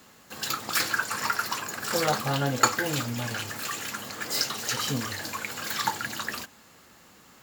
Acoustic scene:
kitchen